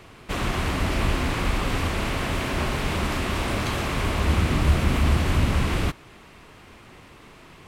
It is night and a storm is approaching the shore, several distant thunders.
distant, Talamanca, coast, thunders, night, wind